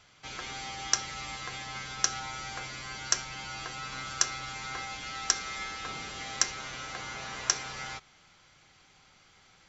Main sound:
valve